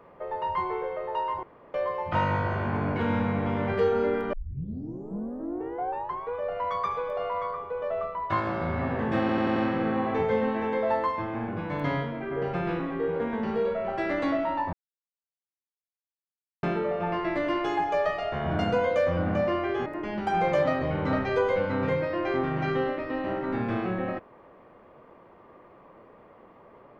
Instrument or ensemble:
solo piano